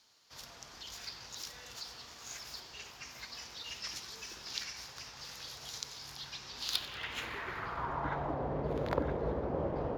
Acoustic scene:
park